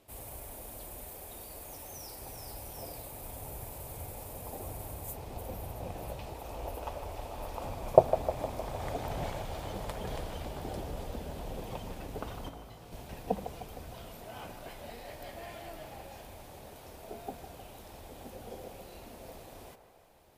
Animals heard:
Spectacled Weaver